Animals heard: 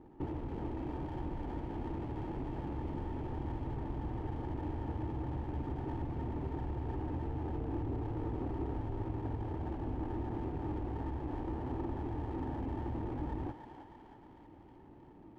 Black-capped Chickadee